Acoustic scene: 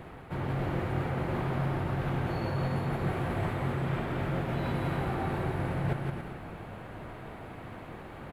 elevator